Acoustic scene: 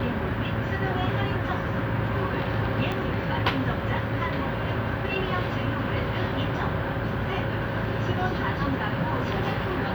bus